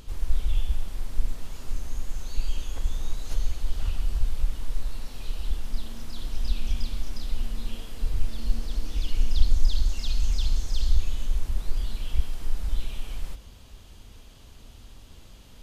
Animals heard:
Black-and-white Warbler, Eastern Wood pewee, Ovenbird, Red-eyed Vireo